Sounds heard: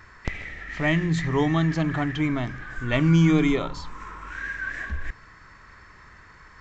speech, human voice